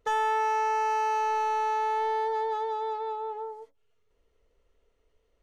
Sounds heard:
wind instrument and woodwind instrument, musical instrument, music